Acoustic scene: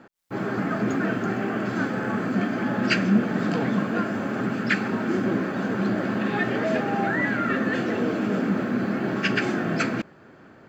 residential area